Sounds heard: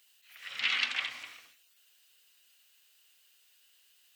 drawer open or close, domestic sounds and home sounds